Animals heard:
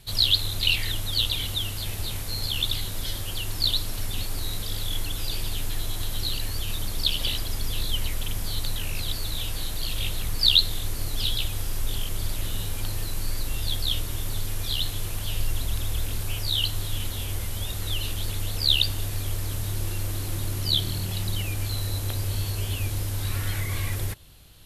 Eurasian Skylark